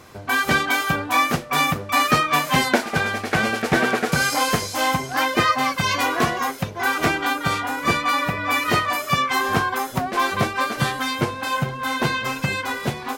Brass band plays mixture of Russian hit songs at the riverfront of Astana, Jul 16, XY mics
Brass band plays mixture of Russian hit songs at the riverfront of Astana, Jul 16, Roland R-26's XY mics
brass-band, street-music, music, street-musician, band, brass, Astana, Kazakhstan, street, musicians, Russian, people